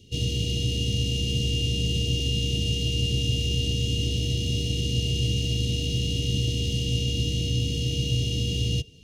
002 - CPU Fan 2.L
This is the noise of my PC AMD FX6300 on hard work load.